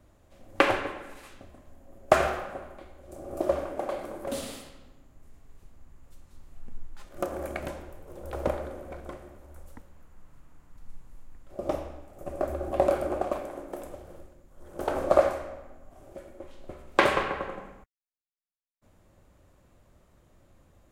Skateboard rolling on tiles indoors